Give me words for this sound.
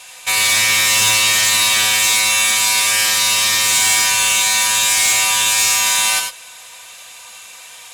Electric razor <CsG>
Recorded using Zoom H2n. The rare occasion I am shaving my face.